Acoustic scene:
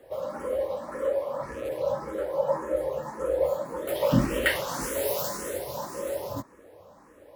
restroom